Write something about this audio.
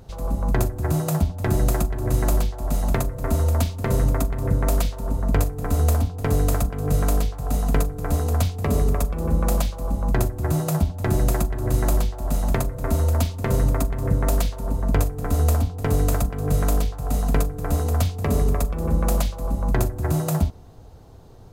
chill music
music, percussion-loop, song, ambient, improvised, chill, loop